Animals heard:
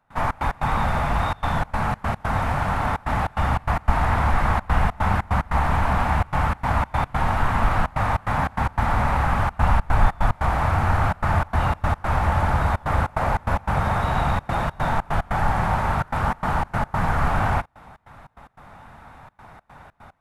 Blue Jay